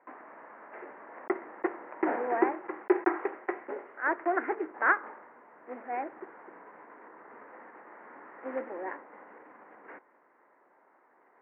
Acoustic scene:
cafe